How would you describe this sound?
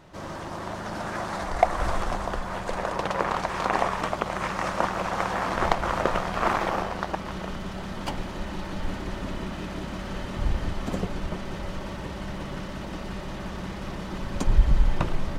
Car drives up on a gravel road, stops and door opens, person steps out